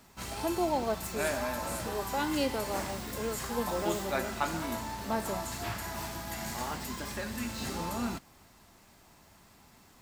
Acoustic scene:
restaurant